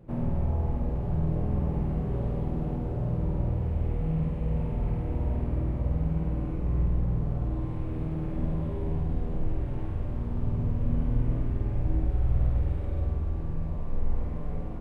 live orchestra with granular FX processor